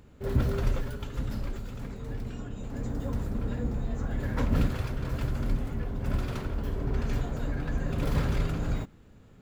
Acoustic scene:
bus